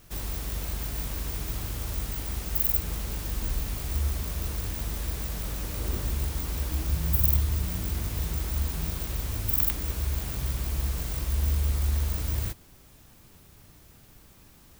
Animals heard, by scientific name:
Pachytrachis gracilis